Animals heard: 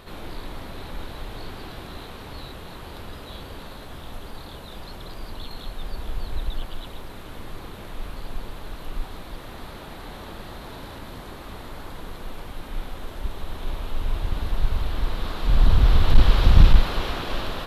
Eurasian Skylark